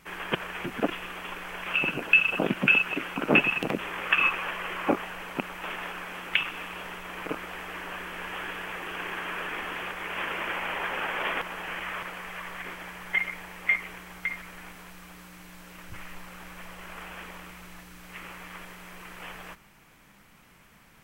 field-recording
Recorded on Samsung phone walking towards a construction site. Using phone only and then recorded with magnetic pickup into cool edit and mastered.
cell, test, phone, lofi, field-recording